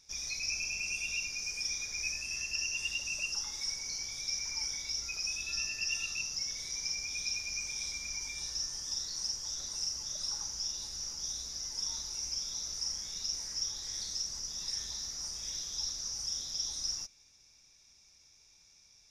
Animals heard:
Collared Trogon, Gray Antbird, Purple-throated Fruitcrow, Russet-backed Oropendola, Thrush-like Wren